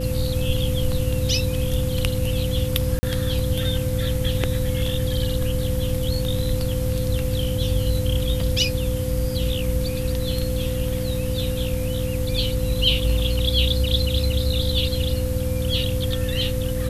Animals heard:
Erckel's Francolin, Eurasian Skylark, Hawaii Amakihi